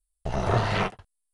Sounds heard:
growling, dog, domestic animals and pets, animal